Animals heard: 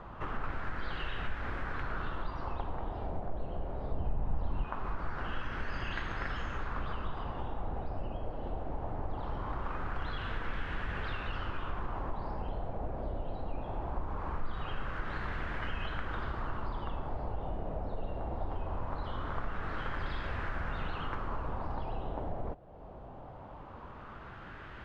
Black-throated Green Warbler, Red-eyed Vireo